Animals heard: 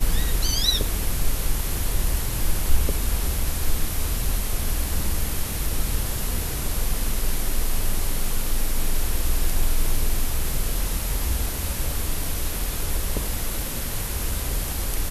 Hawaii Amakihi